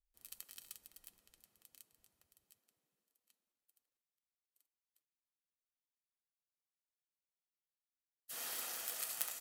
Household - Kitchen - Frying Pan Sizzle
Frying pan on electric hob - dropping water on to the dry pan.
Frying, fizz, Pan, fry, sizzle, Frying-Pan, fizzling, cook